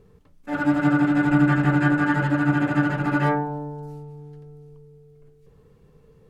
Cello - D3 - bad-dynamics-tremolo
Part of the Good-sounds dataset of monophonic instrumental sounds.
instrument::cello
note::D
octave::3
midi note::38
good-sounds-id::2053
Intentionally played as an example of bad-dynamics-tremolo